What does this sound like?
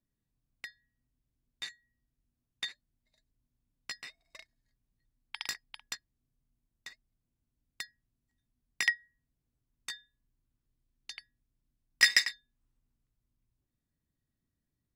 Drinking Glasses contact (Clink)
Short drinking glasses, assorted contact.